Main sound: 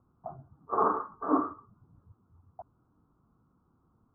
sniff